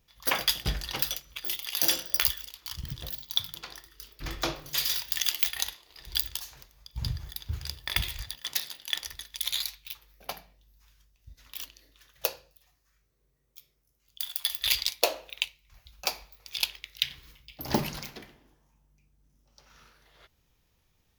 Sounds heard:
door open close, footsteps, keychain, light switch